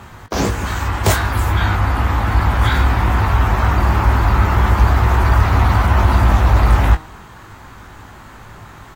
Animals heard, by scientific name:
Gryllus pennsylvanicus